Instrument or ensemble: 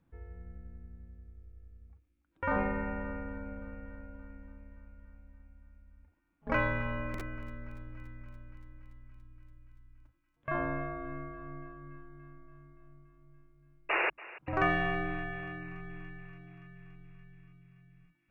electric guitar